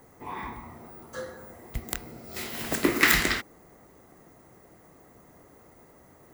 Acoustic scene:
elevator